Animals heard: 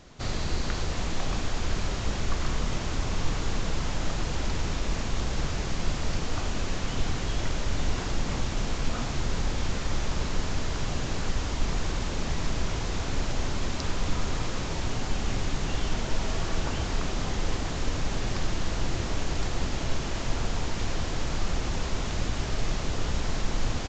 Pine Warbler